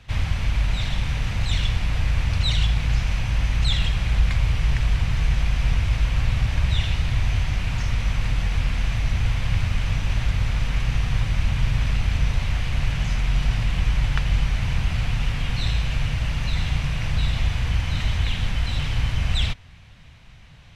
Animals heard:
Boat-billed Flycatcher